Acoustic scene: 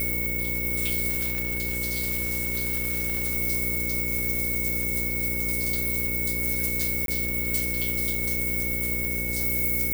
restroom